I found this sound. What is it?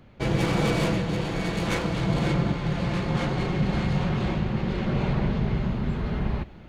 Distant-Traffic-Woodland-Birds-and-Jet-Airliner
Woodland Birds chirp and Tweet as Jet Airliner flys overhead
Distant, Traffic, Woodland-birds